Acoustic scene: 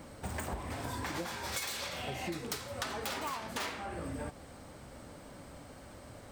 restaurant